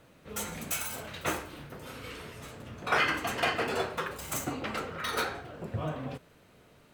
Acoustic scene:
restaurant